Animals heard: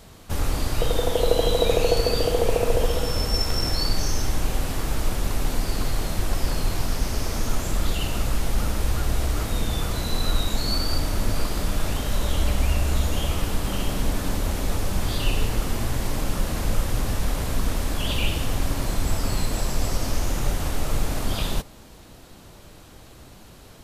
American Robin, Black-throated Blue Warbler, Black-throated Green Warbler, Brown Creeper, Pileated Woodpecker, Red-eyed Vireo